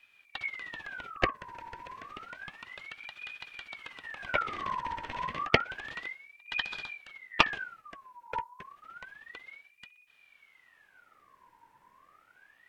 fader automation piezo
a recording of a motorized fader during playback.
2x piezo-> piezo preamp-> PCM M10.
fader, console, touch-sensitive, mixer, motorized, automation, piezo